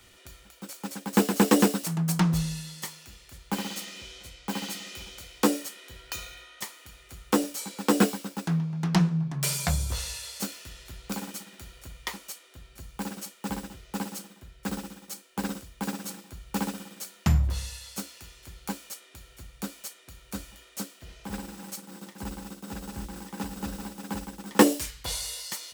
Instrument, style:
drum kit, latin